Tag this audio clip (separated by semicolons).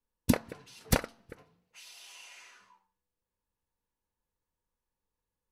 pressure; one-shot; billeter-klunz; power-hammer; metalwork; 1bar; tools; exhaust-vent; crafts; labor; 80bpm; machine; motor; air; work; forging; blacksmith